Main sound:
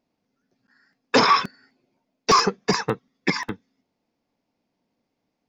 cough